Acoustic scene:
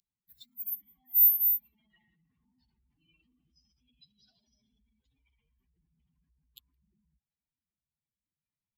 subway station